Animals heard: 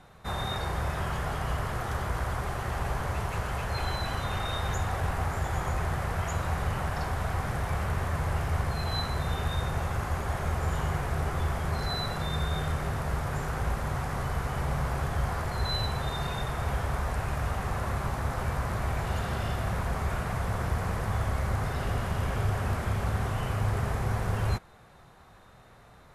Black-capped Chickadee, Blue Jay